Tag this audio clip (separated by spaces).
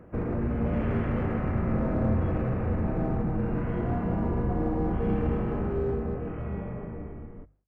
dark horror mysterious Mystery Suspenseful swelling tense tension Thriller